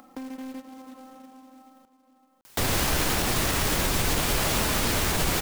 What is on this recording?
Error Sound
Sound effect you might hear when you get an error on a computer or in a video game. Made with BFXR.
windows, android, error, interface, computer, robotic